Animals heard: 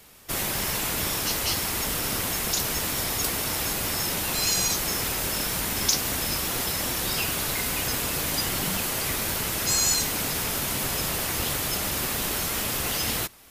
Red-faced Crombec